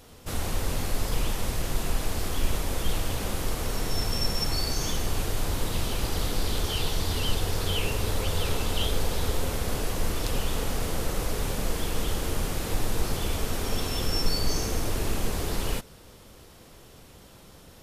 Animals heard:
Black-throated Green Warbler, Ovenbird, Red-eyed Vireo, Scarlet Tanager